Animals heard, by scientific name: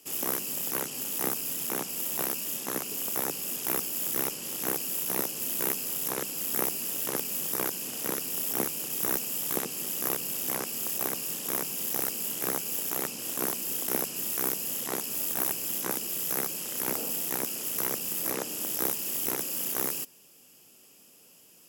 Metrioptera prenjica